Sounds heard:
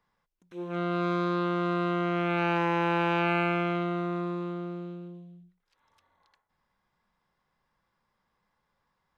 wind instrument and woodwind instrument, musical instrument, music